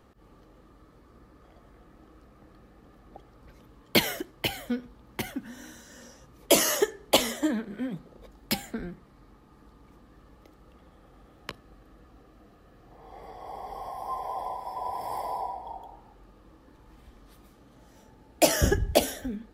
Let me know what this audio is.
I exhaled into coffee cup while feeling very spooky